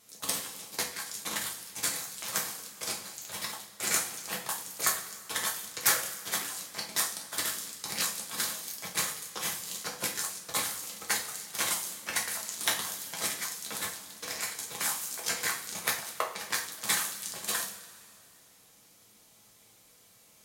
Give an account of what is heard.
Footsteps Walking On Gravel Stones Fast Pace
Asphalt, Beach, Boots, Clothing, Concrete, Fabric, Fast, Fast-Pace, Fast-Speed, Footsteps, Gravel, Loose, Man, Outdoors, Path, Pavement, Road, Rock, Running, Sand, Shoes, Sneakers, Snow, Staggering, Stone, Stones, Trainers, Trousers, Walking, Woman